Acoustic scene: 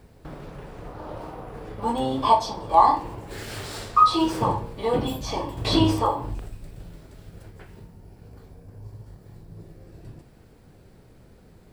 elevator